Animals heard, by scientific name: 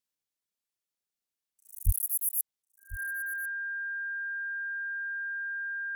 Callicrania ramburii